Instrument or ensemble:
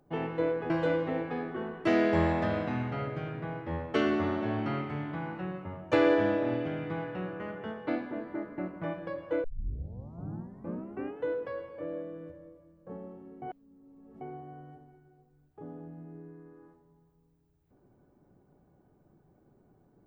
solo piano